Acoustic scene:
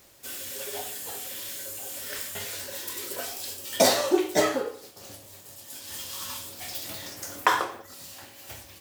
restroom